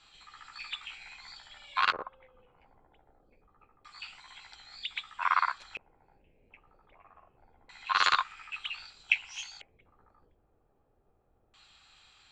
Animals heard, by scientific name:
Dendropsophus minutus, Leptodactylus podicipinus, Phyllomedusa sauvagii, Pithecopus azureus